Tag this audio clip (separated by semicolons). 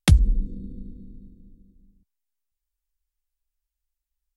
kit; drum; samples